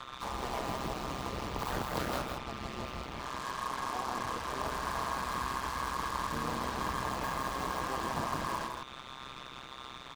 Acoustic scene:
crowded indoor